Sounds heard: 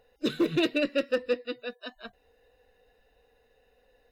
laughter, human voice